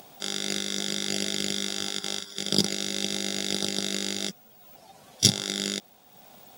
An Arc Welder, zapping.
arc-welder, electric, electricity, electric-shock, shock, welder, zap, zapping